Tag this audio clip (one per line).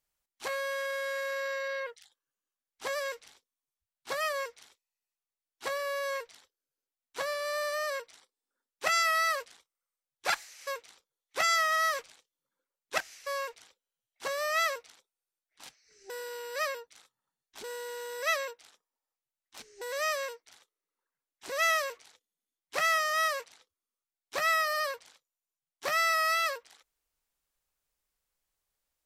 festival
harsh
horn
party